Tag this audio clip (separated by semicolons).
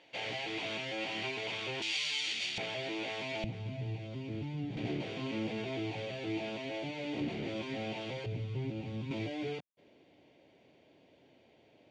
guitar; groove; thrash; metal; rock; heavy